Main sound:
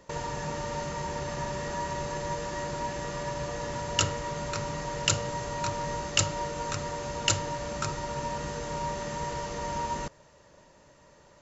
valve